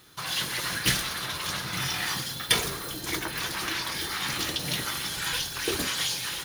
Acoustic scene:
kitchen